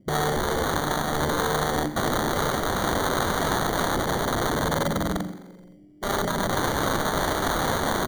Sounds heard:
guitar, plucked string instrument, musical instrument, music